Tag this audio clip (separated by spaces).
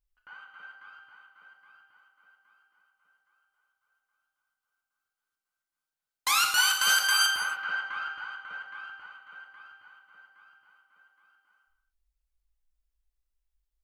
Hit Trap chop